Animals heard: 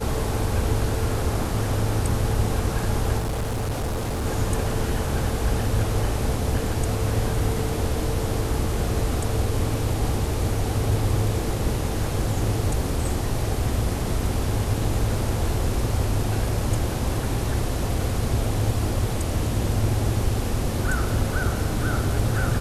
American Crow